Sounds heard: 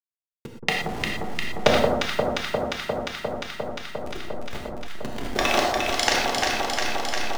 wardrobe drawer open close